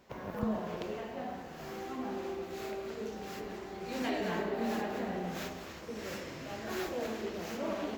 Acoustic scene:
crowded indoor